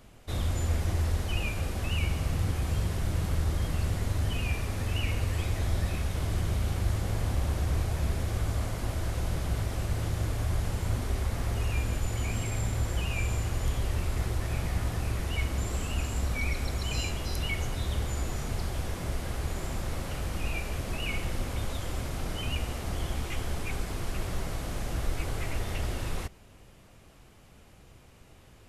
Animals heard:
American Robin, Cedar Waxwing, Common Grackle, Song Sparrow